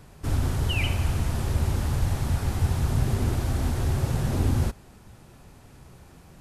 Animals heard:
Baltimore Oriole